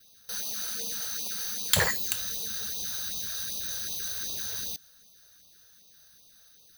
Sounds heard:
fire